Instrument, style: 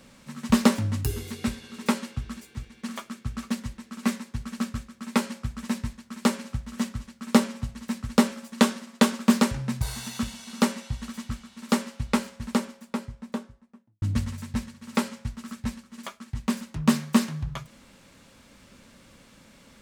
drum kit, latin